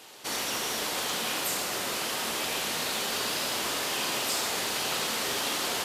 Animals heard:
Eastern Chipmunk, Red-eyed Vireo, Winter Wren